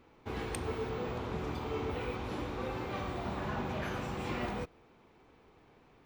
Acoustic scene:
restaurant